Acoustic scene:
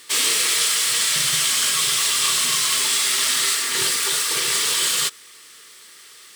restroom